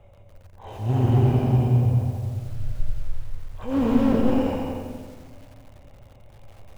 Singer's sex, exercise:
male, long tones